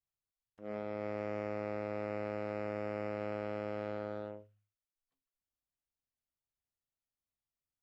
Sax Tenor - G#2
Part of the Good-sounds dataset of monophonic instrumental sounds.
instrument::sax_tenor
note::G#
octave::2
midi note::32
good-sounds-id::4965
multisample, good-sounds, tenor, sax, neumann-U87, Gsharp2, single-note